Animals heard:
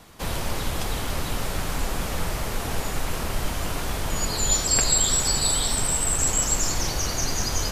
Blackburnian Warbler, Common Yellowthroat, Golden-crowned Kinglet, Ovenbird